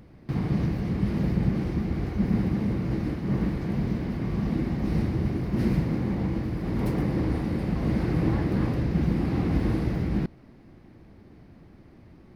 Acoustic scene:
subway